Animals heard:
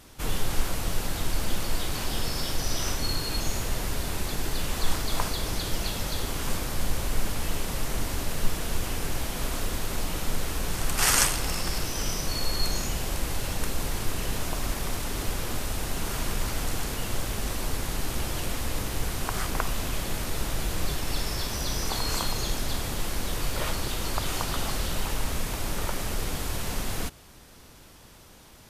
Black-throated Green Warbler, Ovenbird, Red-eyed Vireo